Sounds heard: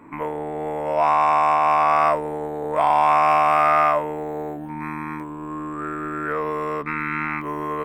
singing, human voice